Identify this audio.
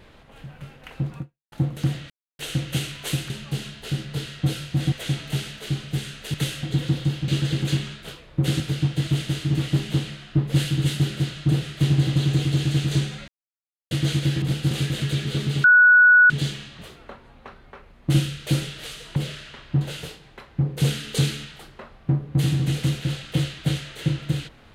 Chinese dragon dancing at Nathan Road, Hong Kong. (binaural, please use headset for 3D effect)
I recorded this binaural audio file on Nathan Road in Hong Kong, just when a Chinese dragon started to dance in front of the shops of this street.
You can hear the drummers playing while the dragon dances and jumps, and throws leaves and/or shinny papers from its mouth to bring good luck. You can also hear someone with a microphone, people talking and shouting when the dragon jump or throw the leaves or the shinny papers, and in the background, traffic and sounds from the street.
(please note that a similar file is available on my home page, but recorded with stereo microphones)
Recorded in February 2019 with an Olympus LS-3 and Soundman OKM I binaural microphones (version 2018).
Fade in/out applied in Audacity.